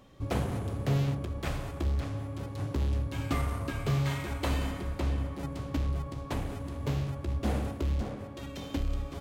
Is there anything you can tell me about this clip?
Bit Forest Evil Theme music
Dark theme music of for a concept track called bit forest